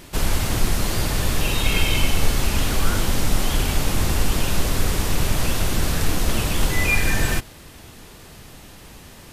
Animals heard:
Red-eyed Vireo, Wood Thrush